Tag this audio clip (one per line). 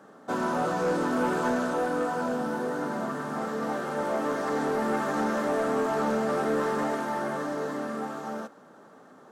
Ambient
Atmospheric
Background
Cinematic
Music
Opening
scene